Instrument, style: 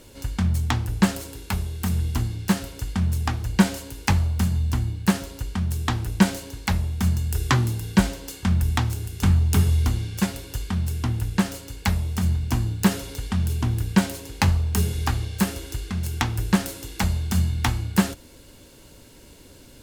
drum kit, latin